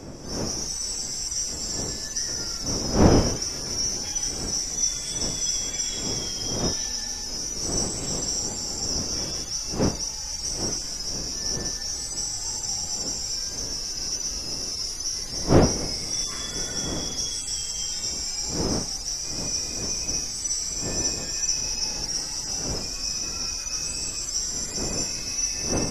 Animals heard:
Amazonian Grosbeak, Little Tinamou, Plumbeous Antbird, Ruddy Pigeon, Screaming Piha, Thrush-like Wren